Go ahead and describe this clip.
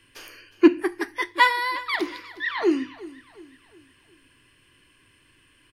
A witchy laugh.